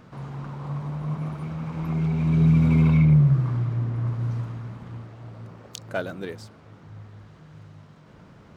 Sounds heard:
livestock and farm animals and working animals, animal